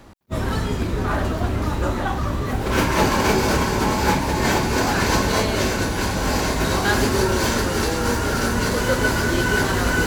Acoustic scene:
cafe